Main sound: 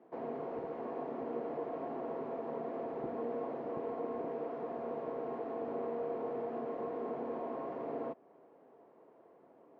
fan